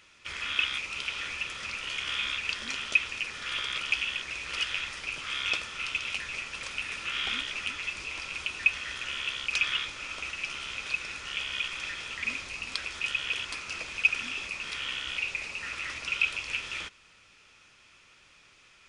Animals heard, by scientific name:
Leptodactylus latrans, Scinax perereca, Sphaenorhynchus surdus